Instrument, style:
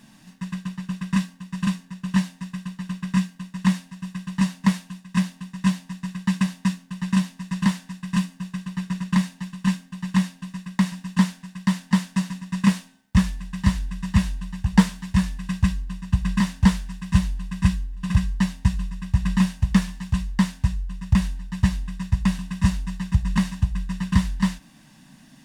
drum kit, jazz